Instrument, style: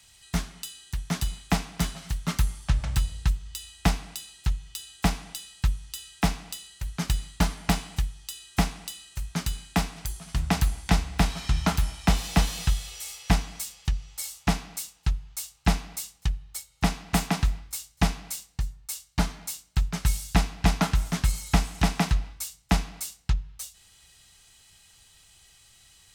drum kit, rock